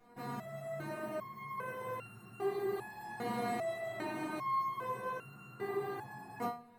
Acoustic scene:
street